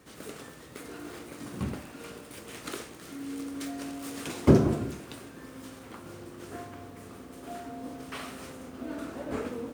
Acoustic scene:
crowded indoor